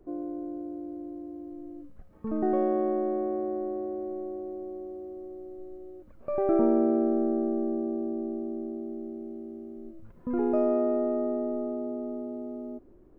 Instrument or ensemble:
electric guitar